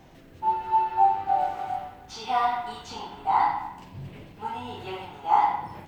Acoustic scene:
elevator